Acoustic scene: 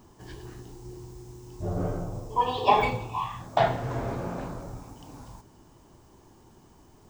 elevator